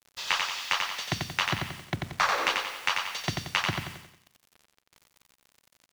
Filter Loop 002
drum-loop, electro, groovy, minimal, percs, percussion-loop